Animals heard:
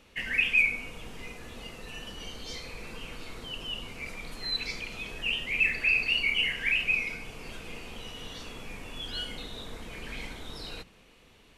Apapane, Hawaii Amakihi, Iiwi, Omao, Red-billed Leiothrix